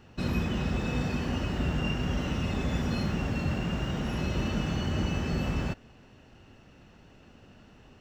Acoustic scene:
subway